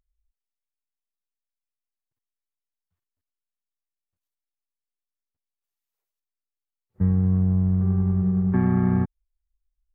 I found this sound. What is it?
sinking in the earth by electric guitar...